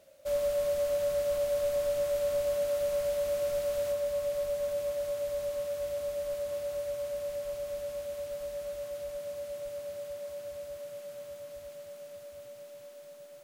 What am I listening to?
This is a short recording of my Didgeridu (C tune) and a tibetan sound bowl. The mood is medidative and calm. I uploaded the recording without any further processing, giving you the freedom to manipulate the soundfile in any manner you want.